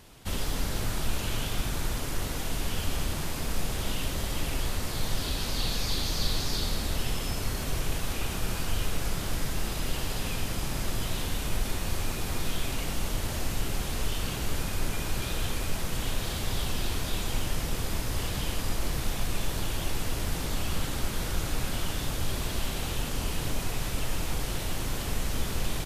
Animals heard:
Black-throated Green Warbler, Ovenbird, Red-eyed Vireo, Tufted Titmouse